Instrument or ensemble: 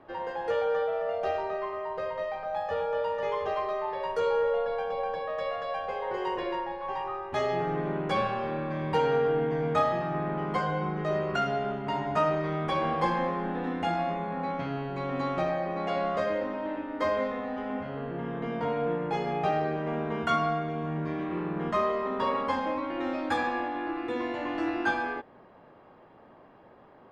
solo piano